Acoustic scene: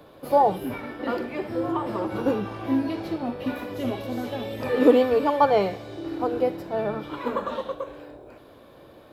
crowded indoor